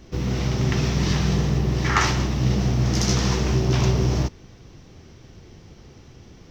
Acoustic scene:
elevator